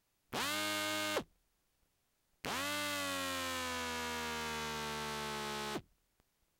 Phone transducer suction cup thing on various places on a remote control boat, motors, radio receiver, battery, etc.